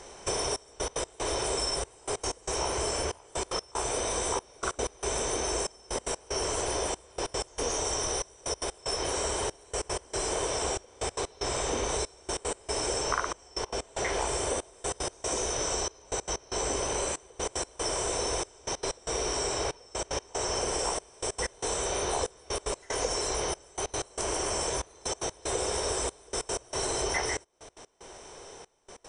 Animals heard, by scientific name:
Dendropsophus elegans, Phyllomedusa distincta